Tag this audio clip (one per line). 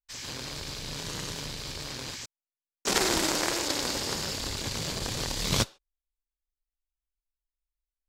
cartoon
deflate